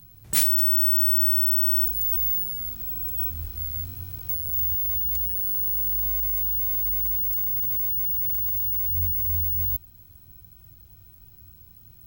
Recorder: Fostex FR-2;
Mic: Audix SCX1-O (Omni);
Mic Position: directly above back of TV set;
This is a recording of my about 7 year old TV CRT (PAL) when switched on. I left the line-sync frequency in it, which is at 15625Hz for PAL.